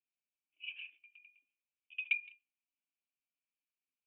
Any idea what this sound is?
Box Of Bottles Take Out FF250
A quick box slide, low scraping noise (wood), followed by glass bottles shaking and tinging with the movement. 1 high pitched ting, glass-on-glass.